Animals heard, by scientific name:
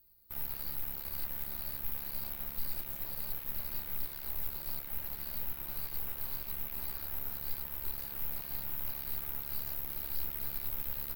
Eumodicogryllus bordigalensis